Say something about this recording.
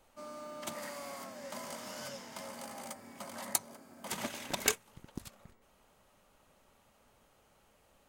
DVW500 unthreading tape into the cassette, ejecting cassette.
The end sounds a bit rough as the mics were pushed out of the enclosure by the ejecting cassette... :-)
This sample is part of a set featuring the interior of a Sony DVW500 digital video tape recorder with a tape loaded and performing various playback operations.
Recorded with a pair of Soundman OKMII mics inserted into the unit via the cassette-slot.